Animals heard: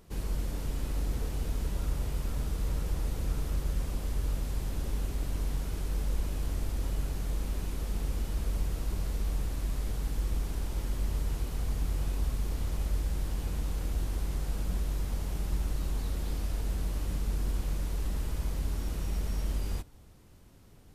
Black-throated Green Warbler, Magnolia Warbler